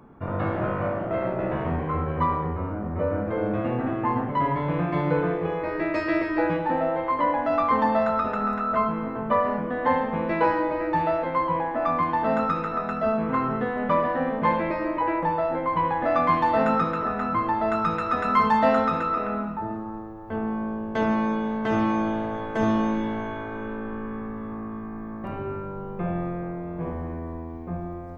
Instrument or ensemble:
solo piano